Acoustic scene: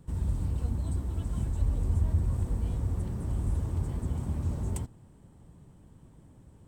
car